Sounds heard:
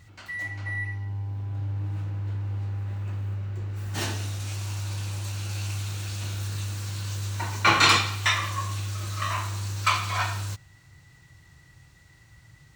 cutlery dishes, microwave, running water